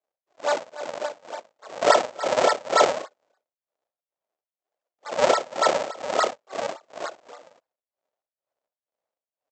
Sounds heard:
harmonica, musical instrument, music